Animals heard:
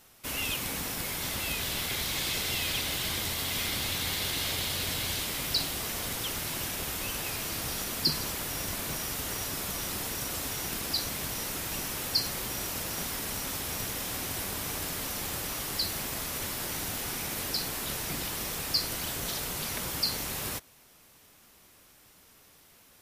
Scarlet-chested Sunbird